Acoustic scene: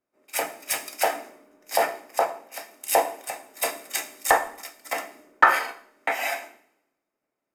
kitchen